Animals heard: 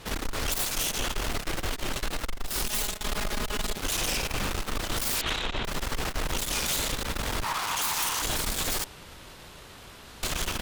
Ovenbird, Red-eyed Vireo